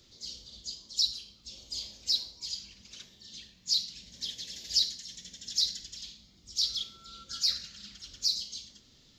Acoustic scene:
park